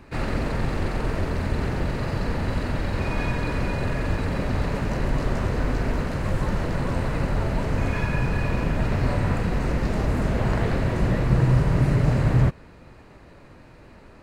binaural field recording at amsterdam city (dam square) in september.
recorded with ohrwurm mk2 and tascam recorder